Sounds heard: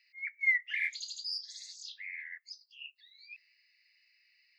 bird, wild animals, animal